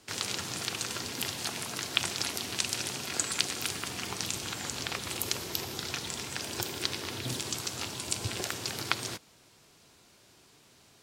Retreating Earthworms
A mono field-recording of hundreds of epigeal worms retreating from the daylight in a wormery after the lid has been removed. "And the worms ate into his brain". Rode NTG-2 > FEL battery pre-amp > Zoom H2 line in.